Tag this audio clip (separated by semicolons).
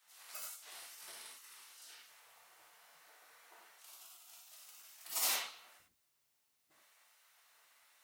Close; Door; Metal; Open